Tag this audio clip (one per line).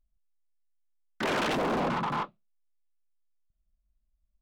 action
movie
old